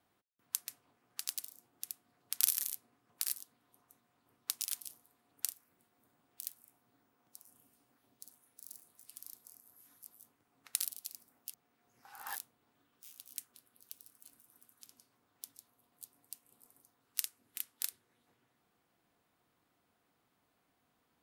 CRT Screen Static Sparks
Me rubbing my hand on a medium-sized, powered-on CRT television, producing static-electricity sparks.
Noise-reduced. Trimmed to remove dead air and unusable audio. Notch filtered at 15660Hz to remove the CRT whine, then high-pass filtered (48dB) at 100Hz to remove handling noise (additional HPF'ing may be possible, depending on which part you end up using).
Recorded with handheld ZOOM H1 several inches/centimeters away from the screen.
electric, electrical, electricity, quiet, small, spark, sparks